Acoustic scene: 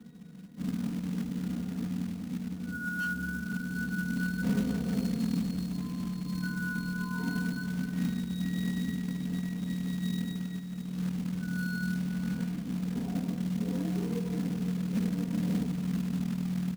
bus